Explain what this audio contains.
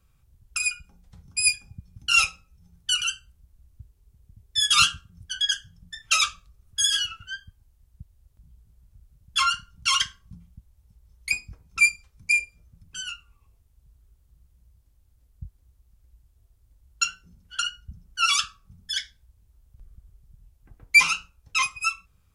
squeaky valve
a shower valve turned on - water turned off. It made a nice squeak.
SonyMD (MZ-N707)